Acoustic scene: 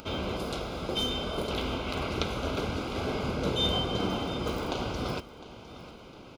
subway station